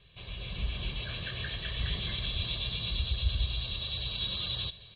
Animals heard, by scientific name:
Neotibicen tibicen